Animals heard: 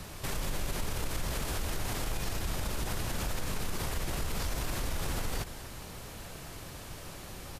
Hermit Thrush